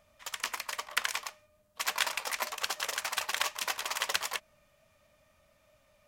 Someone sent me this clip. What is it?
buckling spring keyboard typing
Typing at various speeds on a 1981 IBM Model F buckling spring keyboard.
keyboard-typing, hacking, buckling-spring, typing, key-press